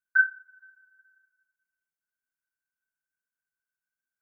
it is a metallic kind of hit from Waldorf blofeld